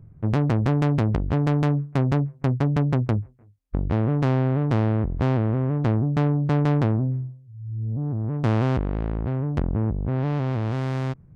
92.5 Am bass seq gen
A semi-generative synth bassline in A minor with an evolving filter envelope.
music, electronic, moog, generative, groovy, fitered, analog, synth, bass